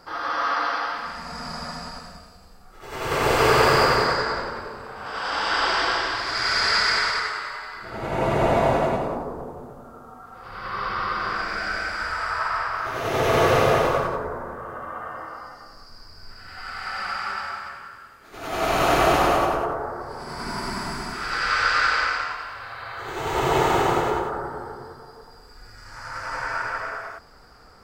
portal whisper
Just a mystery sound I've recorded and composed with Audacity. It would be good if you inform me when you use it in the comments section :)
ghost, horror, mystery, whisper, whispering